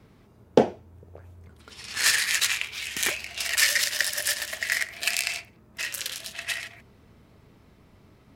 Opening pill bottle and swallowing pill
Sound of opening a prescription pill bottle, taking out a pill, and swallowing it.
Recorded on a StudioProjects B1 mic.
prescription, pill, medicine, bottle, drugs